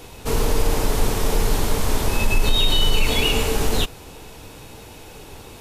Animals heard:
Hermit Thrush, Scarlet Tanager